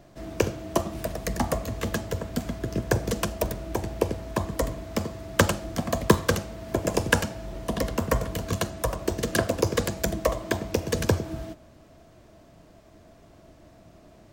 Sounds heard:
keyboard typing